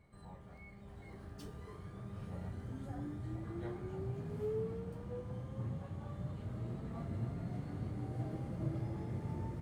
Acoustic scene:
subway